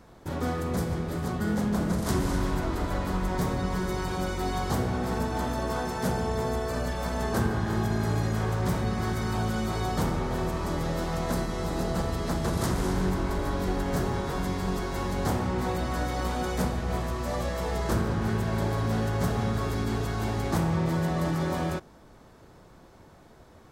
Orchestra Music
Genre: Epic Orchestra
Track: 60/100
strings, woodwinds, epic, piano, orchestra, brass, cinematic, bass, percussions